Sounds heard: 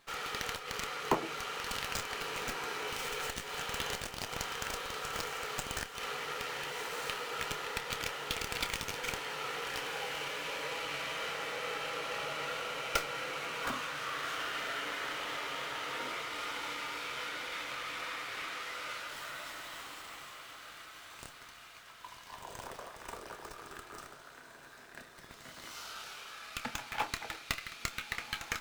cutlery dishes, running water